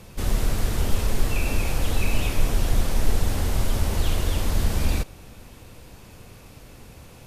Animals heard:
American Robin, Blue-headed Vireo, Ovenbird